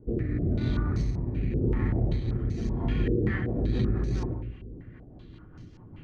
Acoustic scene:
car